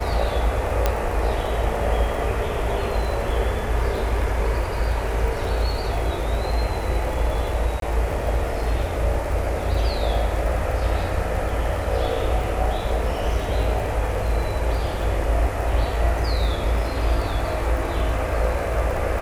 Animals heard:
Black-capped Chickadee, Eastern Wood-Pewee, Red-eyed Vireo, Red-winged Blackbird, Scarlet Tanager